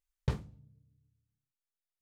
Rogers1968FulltertonEraHolidayRockKitKickBD20x14
Toms and kicks recorded in stereo from a variety of kits.
acoustic, drums, stereo